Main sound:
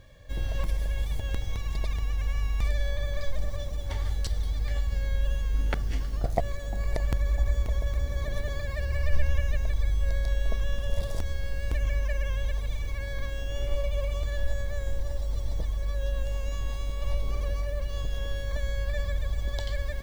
mosquito